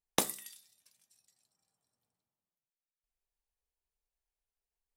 Lightbulb Break 3
A lightbulb being dropped and broken.
bulb, glass, break